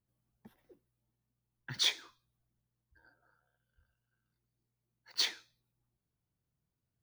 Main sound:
sneeze